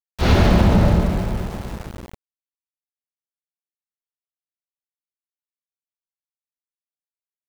A more spine-tingling sound intended to make audiences cringe more intensively at something.
jump, low, wince, startle, cringe, horror, scare, emphasis, stinger, hit